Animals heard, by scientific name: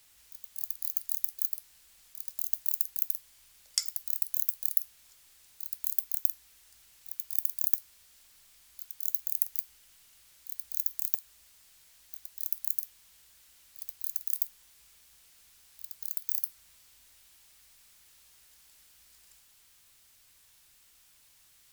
Barbitistes yersini